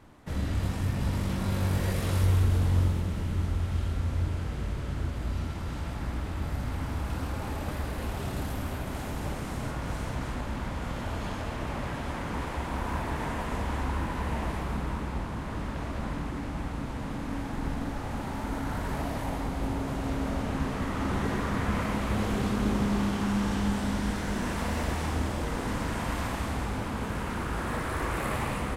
0319 Machine and traffic
Quiet machine, traffic and birds. And a motorbike.
20120620
birds, field-recording, korea, machine, motorbike, seoul, traffic